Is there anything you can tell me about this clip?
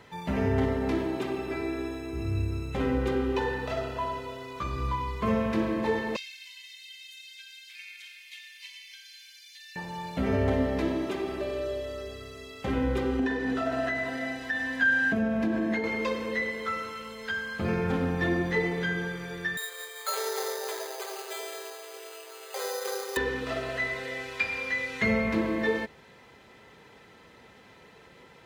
Calming Background Music Orchestra
Genre: Calming, Orchestra
One of my old composition.